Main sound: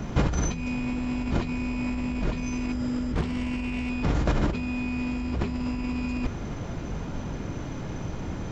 slide rail